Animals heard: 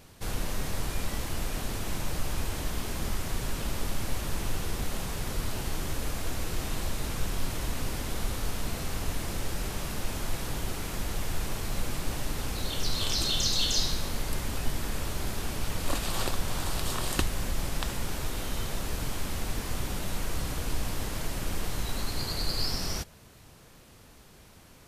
Black-throated Blue Warbler, Ovenbird